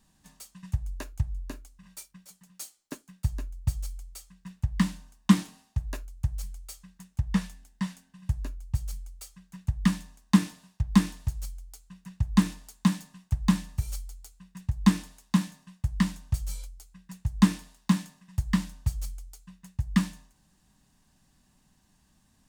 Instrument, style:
drum kit, funk